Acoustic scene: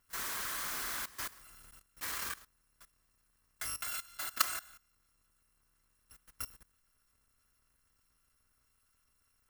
kitchen